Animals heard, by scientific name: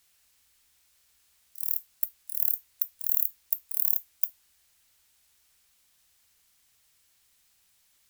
Barbitistes ocskayi